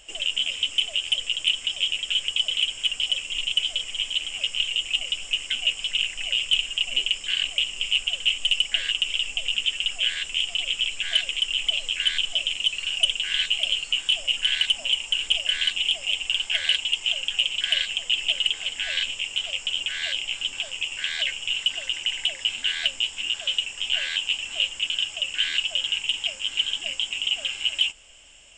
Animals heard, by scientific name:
Boana bischoffi, Leptodactylus latrans, Physalaemus cuvieri, Scinax perereca, Sphaenorhynchus surdus